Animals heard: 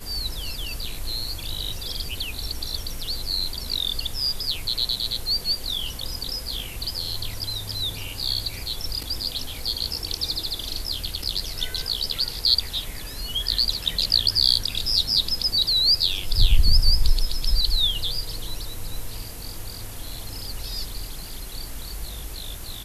Eurasian Skylark, Hawaii Amakihi